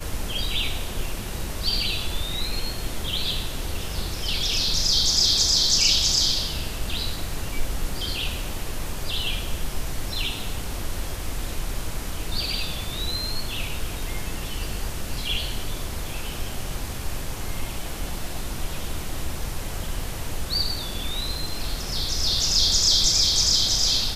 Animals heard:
Eastern Wood pewee, Hermit Thrush, Ovenbird, Red-eyed Vireo, Scarlet Tanager